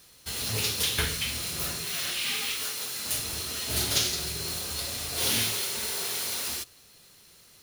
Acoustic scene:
restroom